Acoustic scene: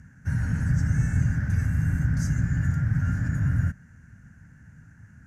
car